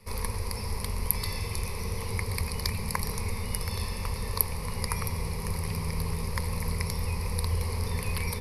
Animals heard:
Blue Jay, Wood Thrush